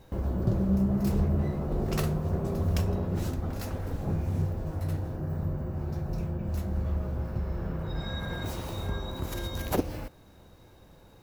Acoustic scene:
bus